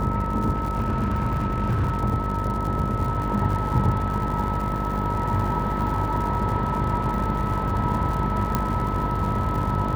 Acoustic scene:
car